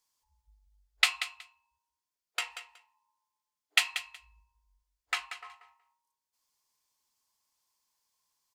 Hitting things with a Rod - 3
SFX - Hitting a Square tubing pipes with a Steel hollow rod. various hits that can be edited for use. recorded outside using a Zoom H6 recorder.
hollow-pipe, iron, Owi, pipe, pipe-hitting-pipe, square-tubing, steel